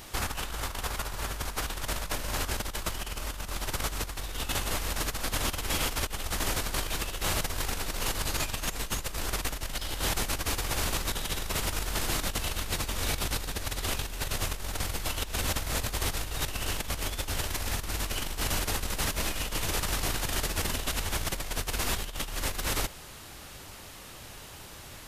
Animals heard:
Blue-headed Vireo, Cape May Warbler